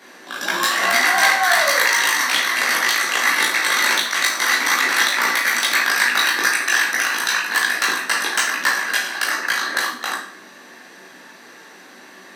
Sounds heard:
applause, cheering, human group actions